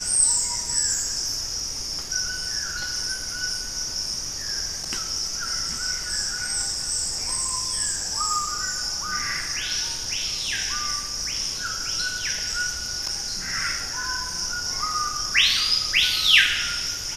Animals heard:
Dusky-throated Antshrike, Screaming Piha, White-throated Toucan, unidentified bird